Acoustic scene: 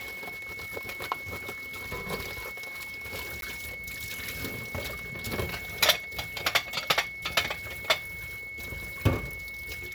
kitchen